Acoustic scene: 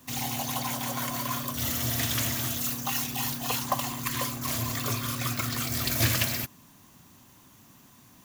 kitchen